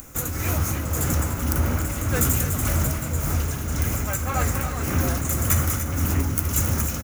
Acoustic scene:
bus